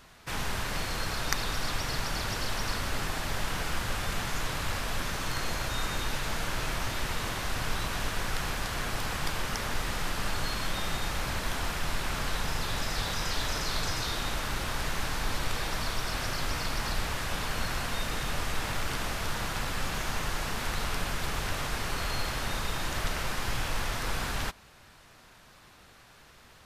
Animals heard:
Black-capped Chickadee, Ovenbird